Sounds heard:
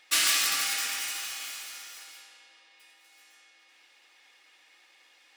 hi-hat, cymbal, percussion, musical instrument, music